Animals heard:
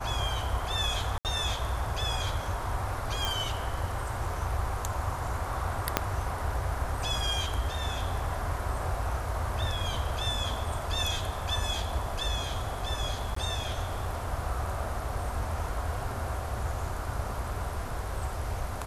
Blue Jay